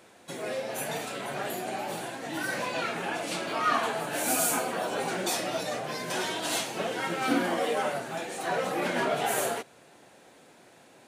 crowd restaurant ambience